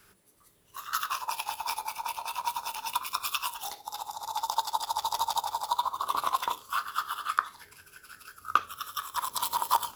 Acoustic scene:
restroom